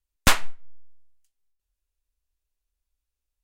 Sound of shooting with a 8mm Flobert pistol. Recorded in a wine-cellar using Rode NT4 -> custom-built Green preamp -> M-Audio MicroTrack. Unprocessed.
8mm, fire, flobert, pistol, shot, wine-cellar